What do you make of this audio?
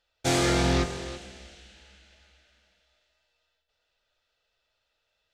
guitar and drums (1/4) 90bpm Fsus